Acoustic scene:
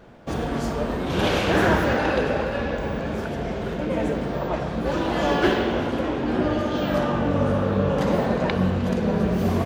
crowded indoor